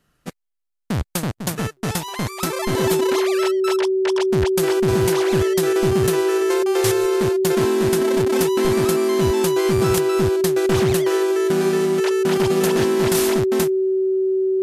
Super Power Fighter is an electronica genre music soundtrack included in the same name music single. Music inspiration came from my childhood days played video games such as; nintendo, segar games with my siblings. We would fight king or queen in each battle of the game. I believed each player wish to possess super power in order to win each battle and be rewarded fir their efforts.
bedroom, composedmusic, eastcore, easylistening, electric, electro, electronic, electronica, enthusiastic, excited, exciting, experimental, hardcore, home-recording, inspirational, instrumental, instrumentals, kid-friendly, motivation, motivational, original, recording, soundtrack, soundtracks, studio